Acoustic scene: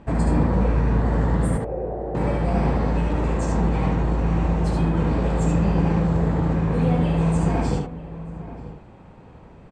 subway